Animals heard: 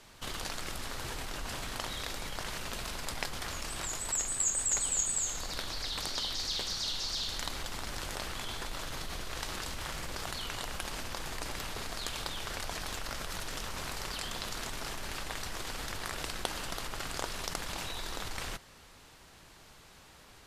Black-and-white Warbler, Blue-headed Vireo, Ovenbird